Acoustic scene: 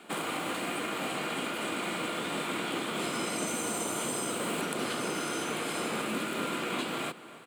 subway